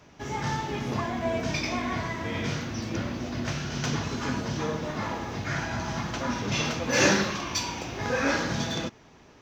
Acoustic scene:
crowded indoor